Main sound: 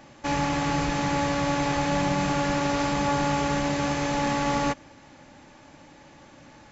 fan